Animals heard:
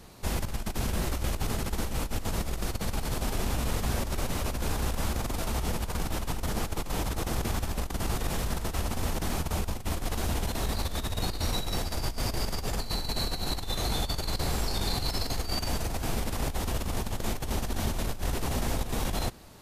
Black-throated Green Warbler, Winter Wren